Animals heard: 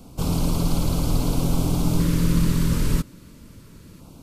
Golden-crowned Kinglet, Red Squirrel